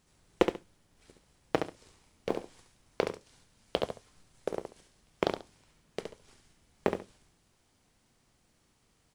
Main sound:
footsteps